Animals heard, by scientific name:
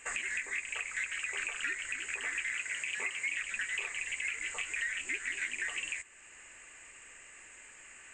Boana bischoffi, Boana faber, Leptodactylus latrans, Sphaenorhynchus surdus